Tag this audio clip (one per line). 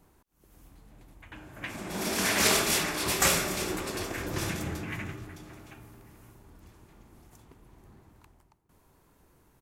Ghent
SonicSnap
Stadspoortschool